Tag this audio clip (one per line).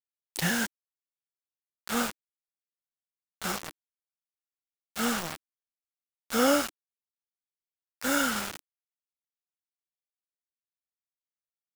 gasp
male
breathy
man
breath
gasps